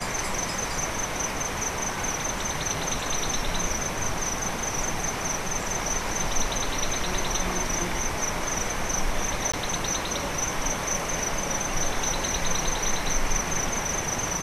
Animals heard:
African Bare-eyed Thrush